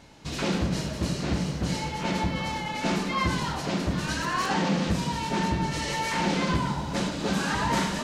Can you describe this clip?
subwaymusic-NY1994
A group of live performers busking in the NY time square subway station in 94.
Was on my way out when we came across this whole marching band and dance troupe doing their thing, it was huge! After a while we went off looking for the correct exit in the maze of stairs and tunnels of the station.